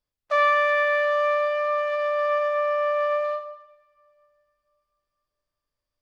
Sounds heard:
trumpet, brass instrument, musical instrument, music